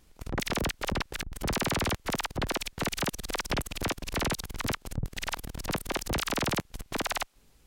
MS10-fluttr
MS10 random filter flutter, probably with the MS04